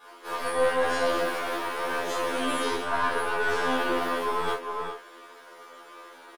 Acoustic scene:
subway station